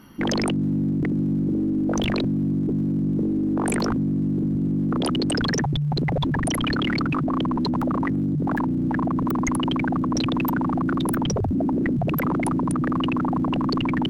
Broken bleeps sound created with a feedback loop in Ableton Live.
Starts rhythmically, but then I move a knob and goes chaotic.
The pack description contains the explanation of how the sounds where created.